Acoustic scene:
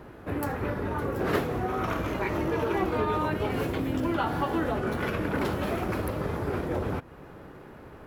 crowded indoor